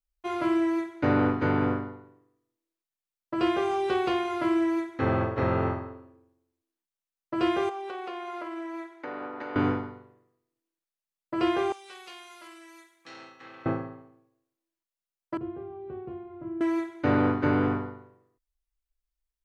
A little detective loop I created with mixcraft.
clues, detective, searching, sneak, sneaky